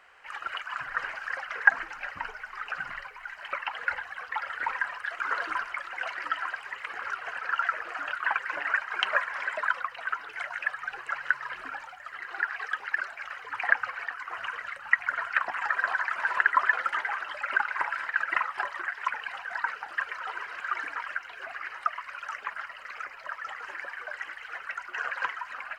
Raw hydrophone recording: Lake on a stormy day
Simple hydrophone straight into a Zoom H-5.
Cut and transcoded in ocenaudio.
field-recording, waves, raw, Europe, fieldrecording, bubble, water, nature, hydrophone, underwater, mono, Austria, outdoor, lake, wave